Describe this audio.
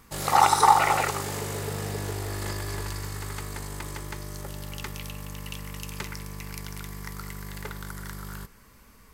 Saeco Incanto Delux doing it's thing.